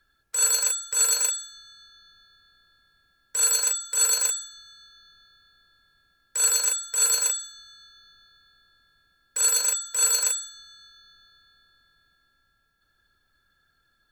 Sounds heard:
telephone, alarm